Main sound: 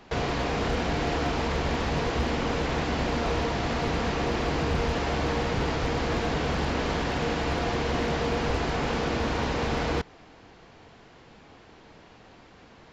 fan